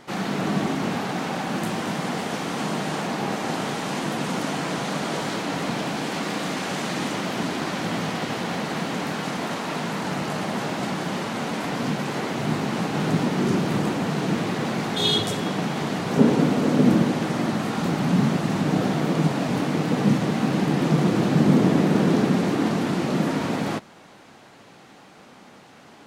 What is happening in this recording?
Thunderstorm recorded in Macau, using an iPhone6